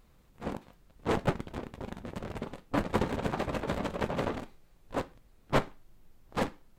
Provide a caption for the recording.
Indiana Jones Fire stick shake 2